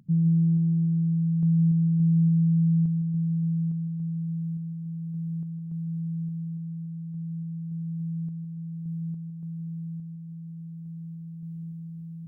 Clean E harm
Single note 12th fret E (6th) string natural harmonic. If there are any errors or faults that you can find, please tell me so I can fix it.
nylon-guitar, acoustic, single-notes, guitar